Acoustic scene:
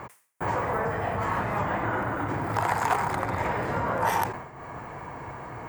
cafe